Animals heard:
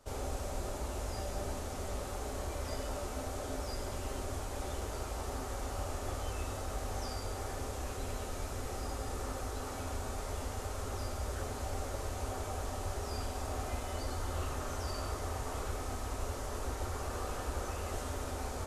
Red-winged Blackbird, Wood Thrush